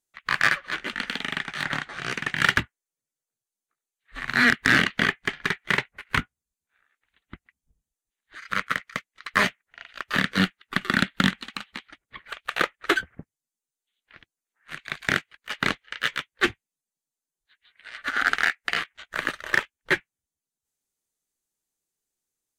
Stretching effect
A cartoon stretching sound I made with a balloon.
cartoon, stretch